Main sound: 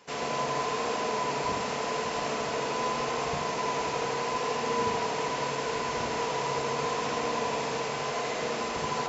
fan